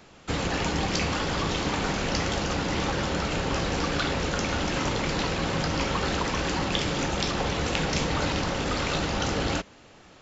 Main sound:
pump